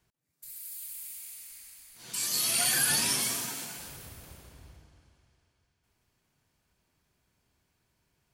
Hydraulic Door WithDecompression
air, Close, Door, hydraulic, machinery, Metal, Open, SciFi